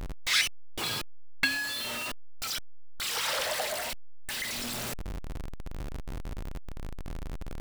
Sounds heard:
liquid